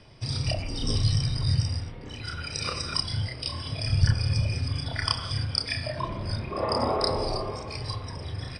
Very distorted and digital sounds resembling dripping water in a cave with echoes and an animal growling. Recorded on mac Apple built in computer microphone. Sound was further manipulated in Reaper sound editor.
ambiance, dark, destruct, distorted, experimental-audio, f13, fnd112